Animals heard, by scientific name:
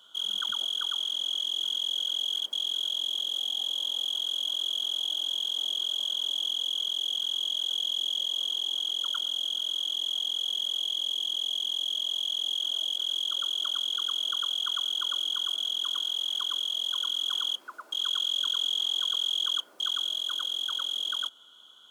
Oecanthus dulcisonans